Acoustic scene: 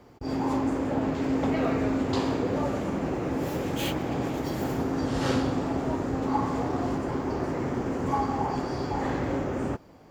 subway station